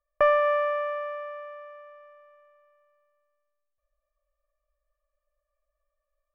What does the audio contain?
011-JEN Pianotone -D5
Jen Pianotone 600 was an Electronic Piano from the late 70s . VOX built a same-sounding instrument. Presets: Bass,Piano and Harpsichord. It had five octaves and no touch sensivity. I sampled the pianovoice.